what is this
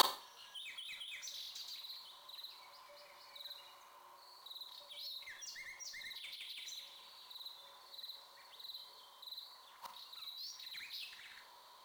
At 04 am with mkh20 on parabola and 2xmkh60 ortf, rana perezi, luscinia megarhincos and crickets.